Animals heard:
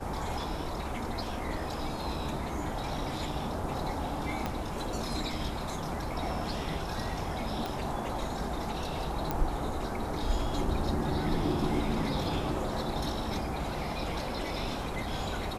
Red-winged Blackbird